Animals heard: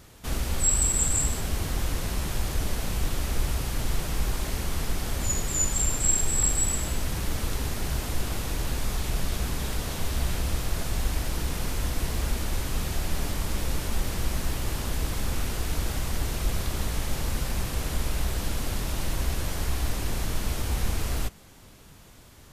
Golden-crowned Kinglet